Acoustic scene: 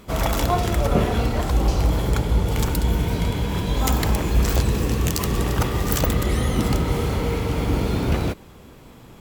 subway station